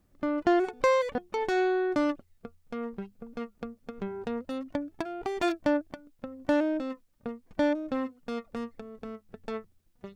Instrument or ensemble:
acoustic guitar